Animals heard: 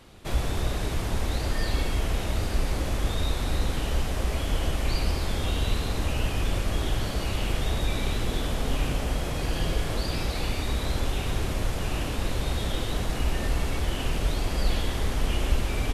Eastern Wood-Pewee, unidentified bird